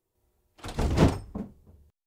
Door Open 1
Wooden Door Open Opening
door, opening, open, wooden